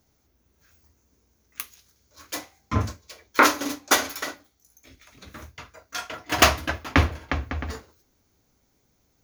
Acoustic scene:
kitchen